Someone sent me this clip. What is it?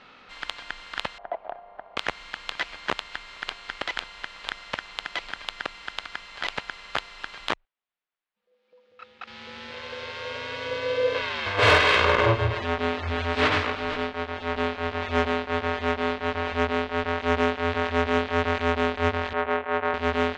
carmelo pampillonio emf reel
Created by Carmelo Pampillonio for use in the Make Noise Morphagene.
The chaotic vibratory ecologies of electromagnetic fields emitted from all the technological instruments and interfaces involved in this project. These ambient broadband measurements were taken with various EMF sensors, where the discharges of imperceptible energies are rendered sensible as symphonic microsounds which impart the extent to which our surrounding spaces are not simply passive backgrounds. The art of magnetic field recording is intriguing precisely because it makes us privy to vibrations of an inhuman axis, making it a form of non-anthropocentric art.
Part of the “Geophysical Vibrations” Reel pack.
electromagnetic-fields, emf, field, mgreel, nature, rain, resonance, seismic, seismograph, very-low-frequency, vlf, wind